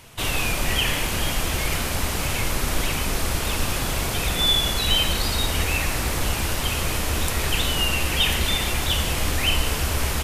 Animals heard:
American Robin, Hermit Thrush